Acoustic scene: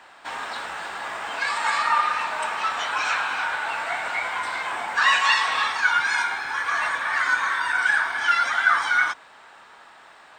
residential area